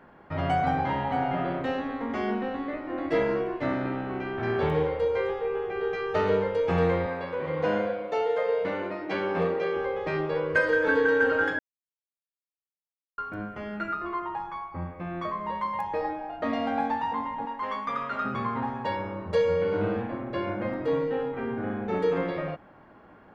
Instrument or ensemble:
solo piano